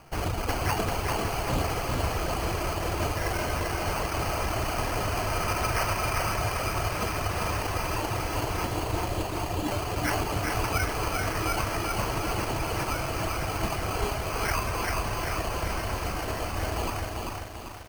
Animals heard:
Gray Catbird, Red-winged Blackbird